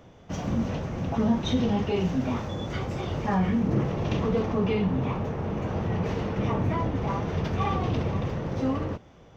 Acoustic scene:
bus